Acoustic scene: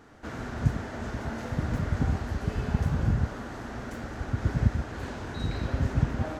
subway station